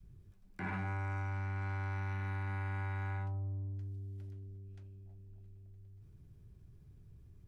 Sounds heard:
bowed string instrument, musical instrument, music